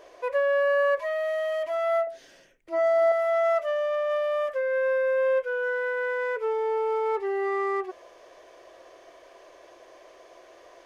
Flute - E natural minor - bad-tempo-staccato
Part of the Good-sounds dataset of monophonic instrumental sounds.
instrument::flute
note::E
good-sounds-id::7013
mode::natural minor
Intentionally played as an example of bad-tempo-staccato